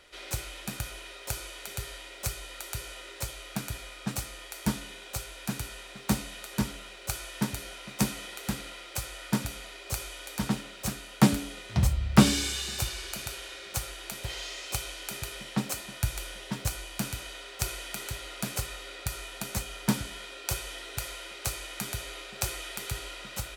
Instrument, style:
drum kit, jazz